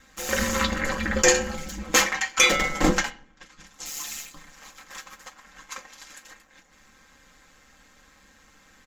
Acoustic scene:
kitchen